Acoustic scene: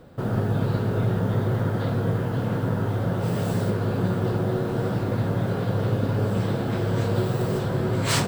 elevator